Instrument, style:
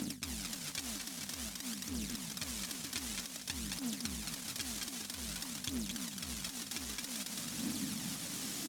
drum kit, rock